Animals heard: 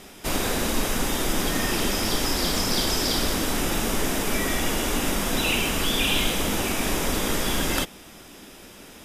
Hermit Thrush, Ovenbird, Red-eyed Vireo